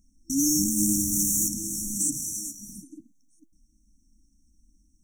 Angry Crowd
These people sure are angry.
angry, audience, boo, booing, crowd, mad, outraged